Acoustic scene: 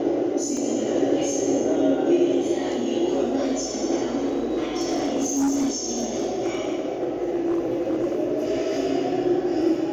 subway station